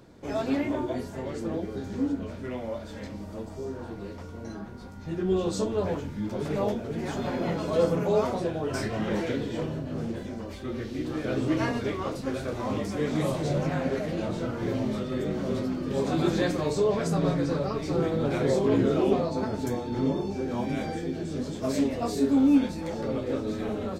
Inside the famous T'Brugs Beertje in Bruges, the sounds of a busy bar